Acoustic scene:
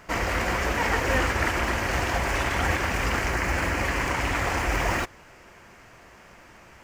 park